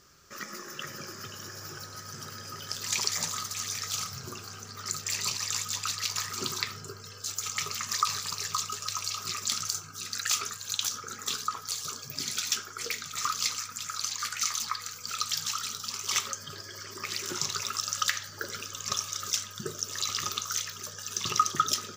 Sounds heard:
running water